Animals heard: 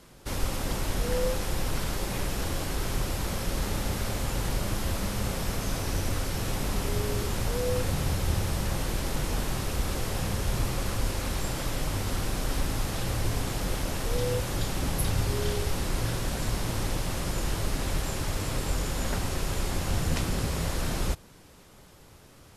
White-tipped Dove